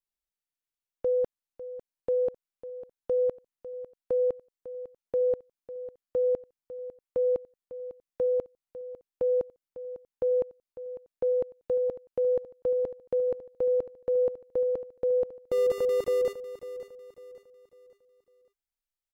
Heart Rate - Normal, Increased Rate, Cardiac Arrest, Flatline
YOU MAY USE THIS IN A PROJECT FOR FREE, WITHOUT CREDITS
This sound will offer a realistic sound of a heart beeping on a hospital monitor.
THIS WAS MADE IN -AUDACITY-
cardiac, tone, arrest, alarm, clear, effect, attack, electronic, monitor, emergency, flatline, electric, fx, noise, increased, medical, heart, audacity, rate, hearbeat, dead, beep, hospital, heartrate, digital, normal